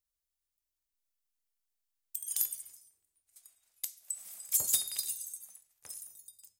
Handling Glass Shards 1
Handling tiny glass shards. Moving them. Some sound even harmonic. Beautiful.
Recorded with:
Zoom H4n on 90° XY Stereo setup
Octava MK-012 ORTF Stereo setup
The recordings are in this order.